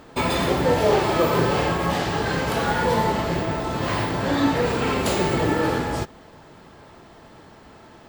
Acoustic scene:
cafe